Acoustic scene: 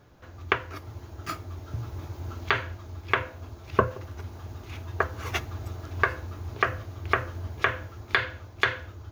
kitchen